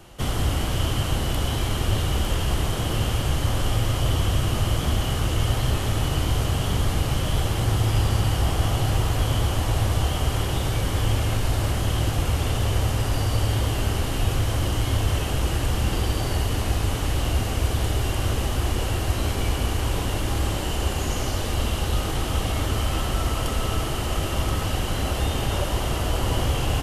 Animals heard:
Canada Goose